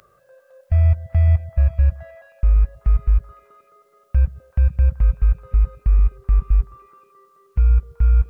sinewave plings with some delay and a sinewave bass! cheerio :)
loop, bass, synthesizer, electronic, atmosphere, dark, 140bpm, synth, sine